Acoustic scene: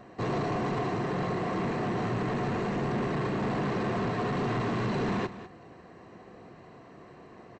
street